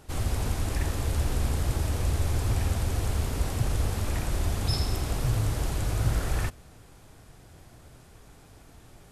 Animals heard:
Hairy Woodpecker